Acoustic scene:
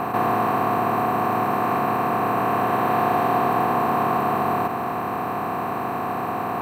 street